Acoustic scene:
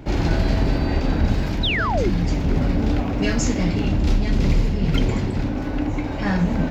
bus